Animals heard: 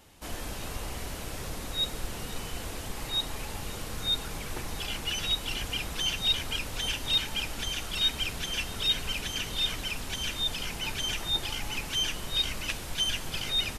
Crested Francolin, Pygmy Batis